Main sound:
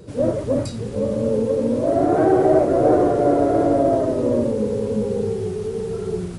wind